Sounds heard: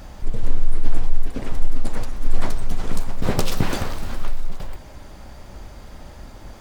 livestock and farm animals and working animals, animal